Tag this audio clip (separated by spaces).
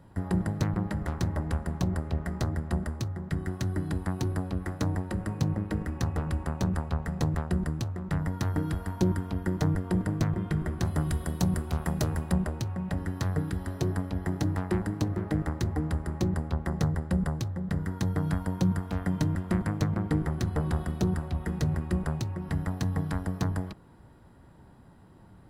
planning catchy loop mystery spacey upbeat plan groovy